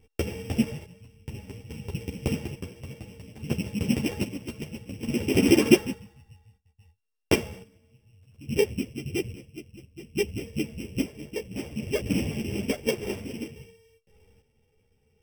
sheet metal sound three: build up
Made these sounds with a sheet of metal! Have you ever heard how crazy gibbons sound in the wild? It can sound very similar to this. Would love to know what people use it for :)
boing, cartoon, comedy, fun, funky, funny, gibbons, metal, metallic, monkey, ridicule, sheet, sheet-metal, sound-design, sound-effect, womp, wonky